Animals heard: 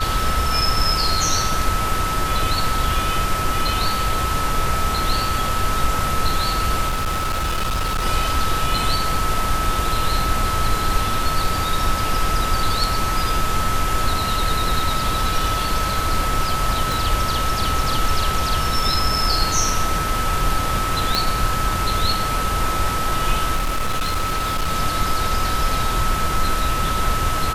Black-throated Green Warbler, Ovenbird, Red-breasted Nuthatch, Winter Wren, Yellow-bellied Flycatcher